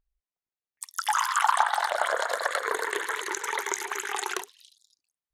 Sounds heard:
fill (with liquid), liquid